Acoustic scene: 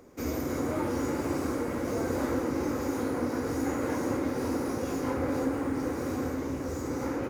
subway